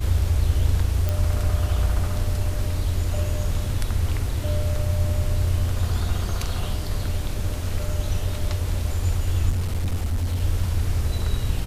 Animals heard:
Black-capped Chickadee, Common Yellowthroat, Downy Woodpecker, Red-eyed Vireo, Yellow-bellied Flycatcher